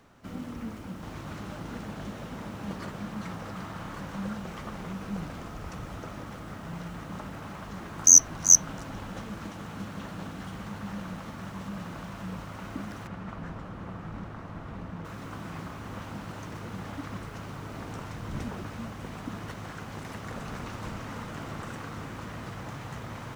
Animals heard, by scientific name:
Eumodicogryllus bordigalensis